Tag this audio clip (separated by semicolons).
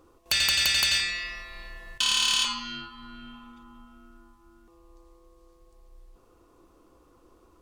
bits; fragments; lumps; melody; movie; music; toolbox